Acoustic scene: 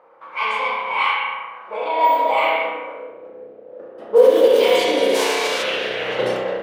elevator